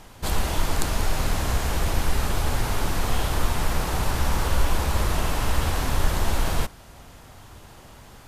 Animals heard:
Red-eyed Vireo